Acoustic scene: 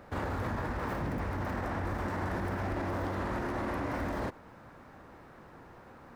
street